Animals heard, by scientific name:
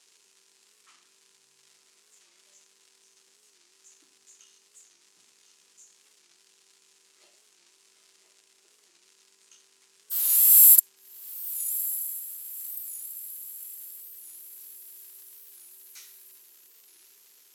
Poecilimon sanctipauli